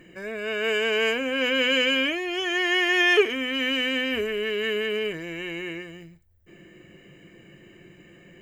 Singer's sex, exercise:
male, arpeggios